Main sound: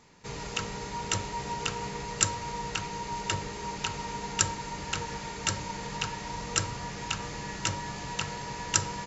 valve